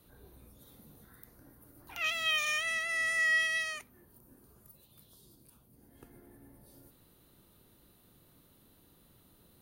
This is a sound that despite being short is heard loud and constant. It was not triggered by anyone, it is the natural meow of a cat.